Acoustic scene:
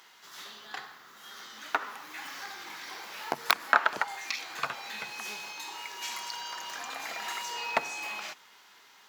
restaurant